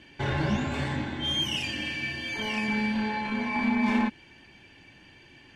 Sweet Unaccompanied Cello
Excerpt from my suite for unaccomplished cello, generated in Zebra, subsequently manipulated in BIAS Peak.
cello, synthesized, scratchy